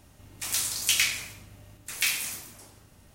pouring water on tiles